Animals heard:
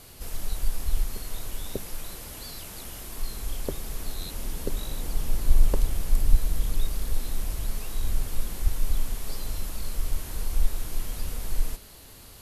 Eurasian Skylark, Hawaii Amakihi